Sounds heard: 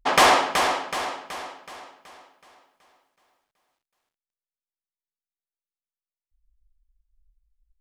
clapping, hands